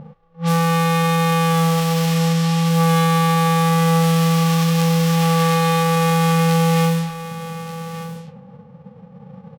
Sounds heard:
wind instrument and woodwind instrument, musical instrument, music